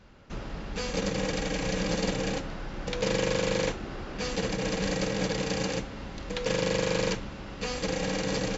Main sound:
slide rail